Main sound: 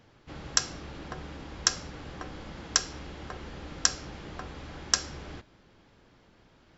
valve